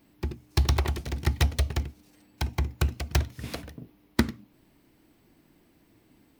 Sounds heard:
keyboard typing